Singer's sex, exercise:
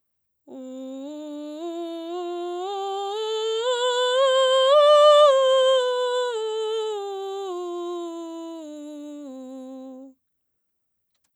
female, scales